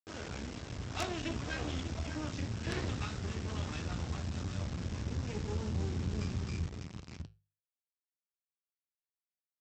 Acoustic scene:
restaurant